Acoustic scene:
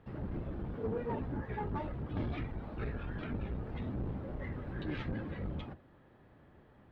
residential area